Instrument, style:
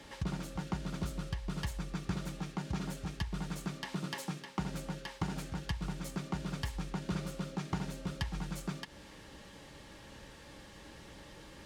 drum kit, latin